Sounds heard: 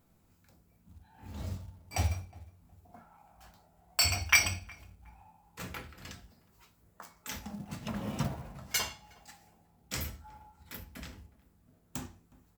cutlery dishes, light switch